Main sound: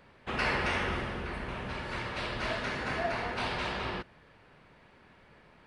hammer